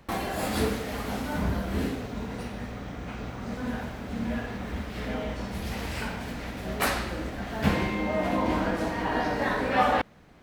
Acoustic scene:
crowded indoor